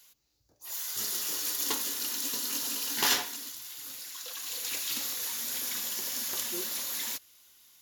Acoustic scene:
kitchen